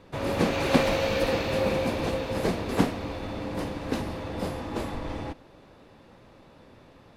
zagreb Train Leaving
Zoom H1 Zagreb Train station morning commuter trains